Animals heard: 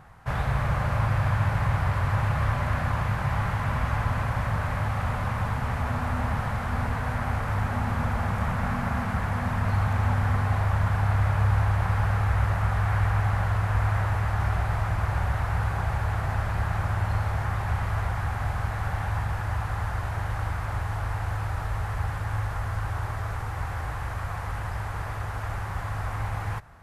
Eastern Towhee